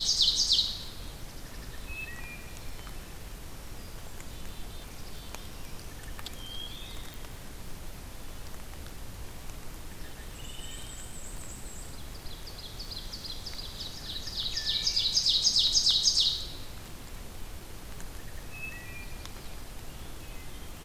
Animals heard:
Black-and-white Warbler, Black-capped Chickadee, Black-throated Green Warbler, Chestnut-sided Warbler, Ovenbird, Wood Thrush